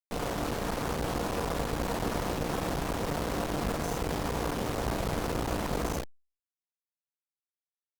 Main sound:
fan